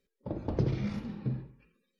Wooden chair 2
Moving a wooden chair on a wooden floor.
{"fr":"Chaise en bois 2","desc":"Déplacement d'une chaise en bois sur du parquet.","tags":"chaise bois meuble bouger déplacer"}
chair, furniture, moving, push, table, wood, wooden